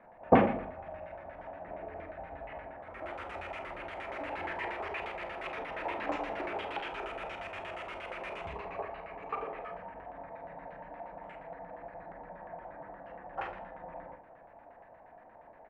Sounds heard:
light switch, running water